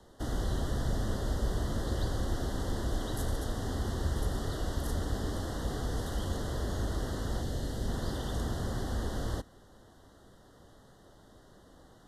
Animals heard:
Red-eyed Vireo